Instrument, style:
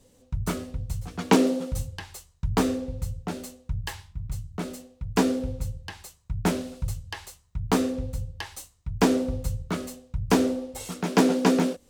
drum kit, rock